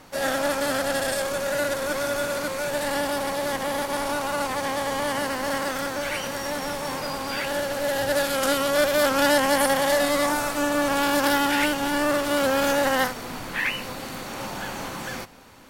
Bees on the grass on early morning.
belo-horizonte, forest, field-recording, countryside, morning, bird, brazil, bees, brasil, tangara